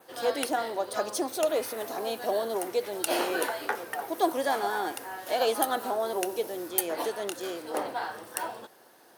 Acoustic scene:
crowded indoor